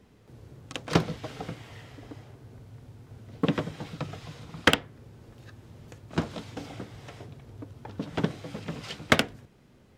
opening a dresser drawer
drawer-open, dresser